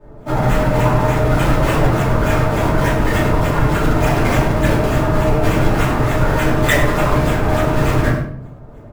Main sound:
pump